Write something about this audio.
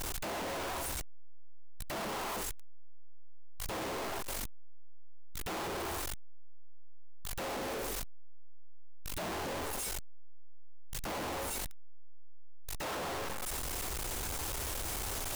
Two different ceramic plates being set on a wooden table. Recorded with H4N Pro.